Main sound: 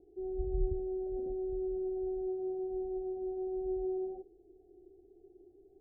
siren